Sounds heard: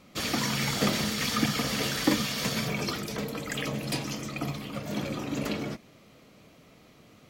running water